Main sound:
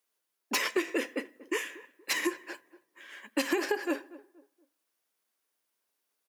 laughter